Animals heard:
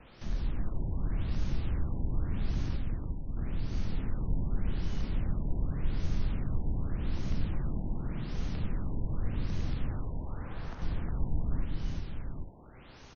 Hermit Thrush, Ovenbird